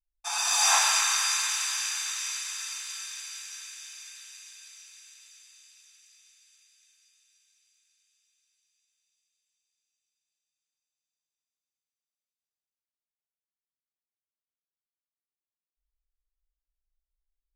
Rev Cymb 18 reverb
Reverse Cymbals
Digital Zero
metal, cymbals, reverse, echo